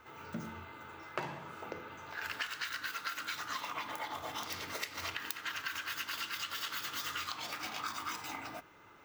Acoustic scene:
restroom